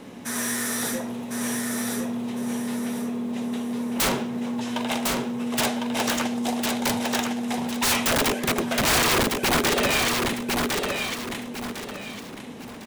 Willis Kitchen Sounds
Noises from the kitchen of an old college house.